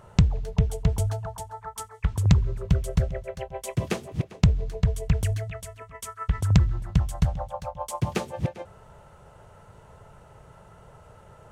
Created with a miniKorg and Reason for the Dutch Holly song Outlaw (Makin' the Scene)